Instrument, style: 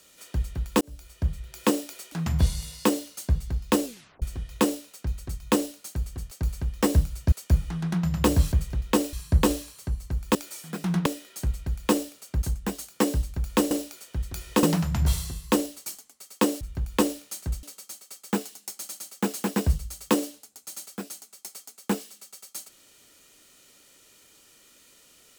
drum kit, rock